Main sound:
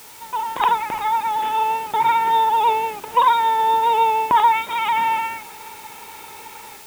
mosquito